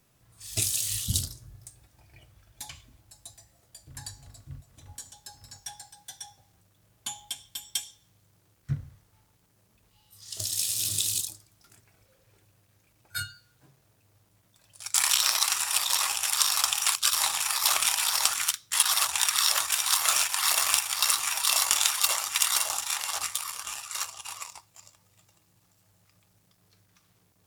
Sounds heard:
coffee machine, cutlery dishes, running water, wardrobe drawer open close